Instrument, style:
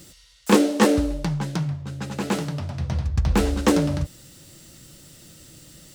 drum kit, hiphop